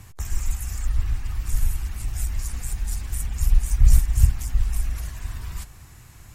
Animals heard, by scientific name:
Chorthippus brunneus